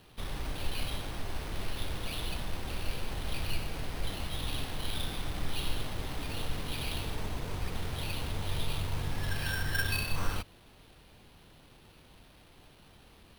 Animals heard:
Black-throated Green Warbler, Blue-headed Vireo, Red-eyed Vireo